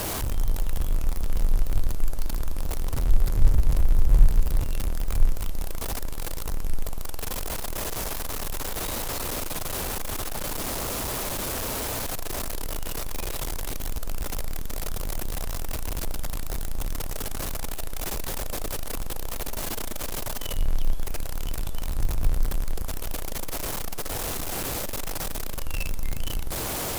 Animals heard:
Dusky Flycatcher, Hermit Thrush